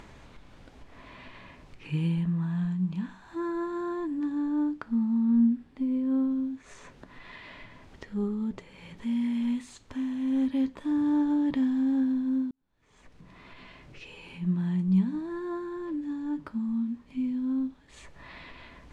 Soft lullaby in Spanish. Could suit horror story.